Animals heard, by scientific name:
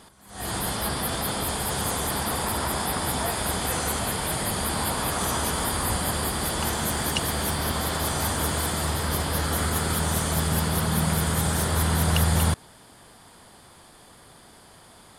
Clinopsalta autumna